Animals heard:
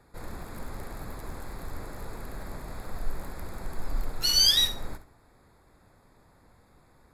Hawaii Amakihi